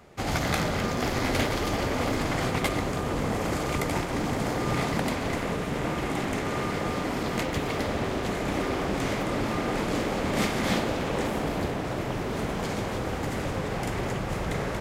Walking in New York City (Lexington Ave)
Walking down Lexington Avenue, NYC. Sound of traffic, sirens, people walking and pushing suitcases.
Avenue, Cars, City, Field-recording, Lexington, Manhattan, New, NYC, Sirens, Street, suitcases, Traffic, Urban, York